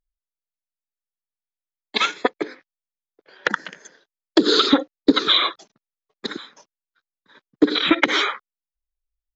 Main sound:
cough